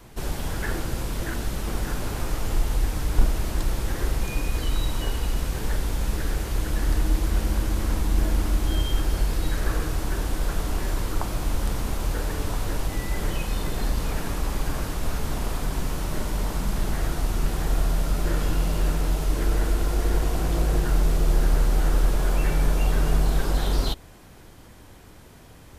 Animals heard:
Hermit Thrush, Ovenbird, Red-winged Blackbird